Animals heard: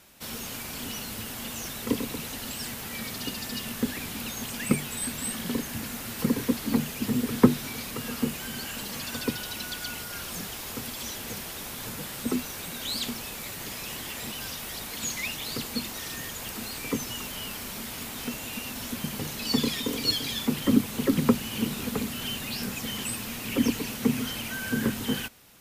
Red-cheeked Cordonbleu, White-headed Buffalo-Weaver